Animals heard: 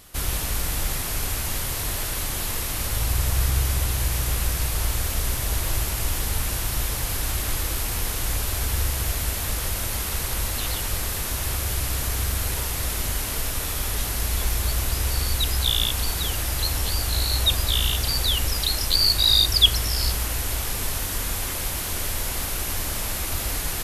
Eurasian Skylark